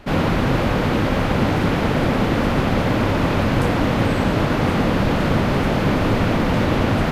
Ruby Beach on the Pacific Ocean, Olympic National Park, 20 August 2005, 7pm, 500ft from ocean on a path down to the shore.
beach, footsteps, ocean, pacific, shore, surf, windchimes